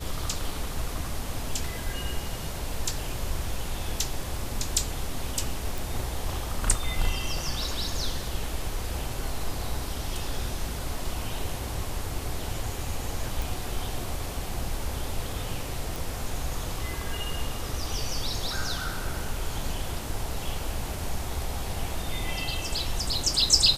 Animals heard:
American Crow, Black-capped Chickadee, Chestnut-sided Warbler, Eastern Chipmunk, Ovenbird, Red-eyed Vireo, Wood Thrush